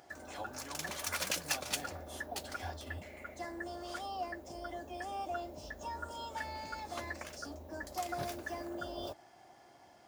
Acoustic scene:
car